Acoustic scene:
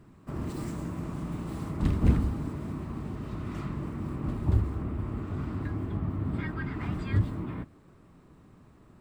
car